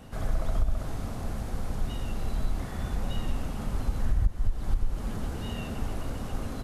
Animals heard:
Blue Jay, Red-bellied Woodpecker